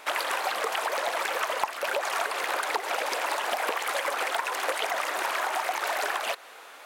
Small River 1 - Medium fast - Close
Collection of 3 places of a smaller river, sorted from slow/quiet to fast/loud.
each spot has 3 perspectives: close, semi close, and distant.
recorded with the M/S capsule of a Zoom H6, so it is mono compatible.
perspectives, river, stream, water, water-flowing